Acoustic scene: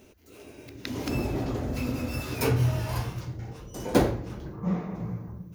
elevator